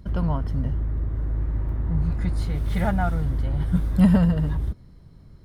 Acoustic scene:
car